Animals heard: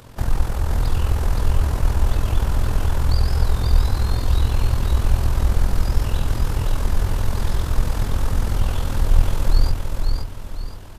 Eastern Wood pewee, Red-eyed Vireo